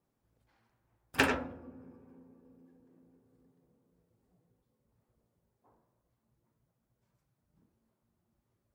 FranklinStoveSpring RX
Various sounds from VERY old franklin wood burning stove
creak, door, groans, handle, hinge, iron, metal, metallic, spring